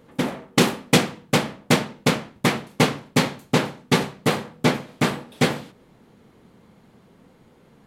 Metal Banging
Bang, Crash, Hit, Tools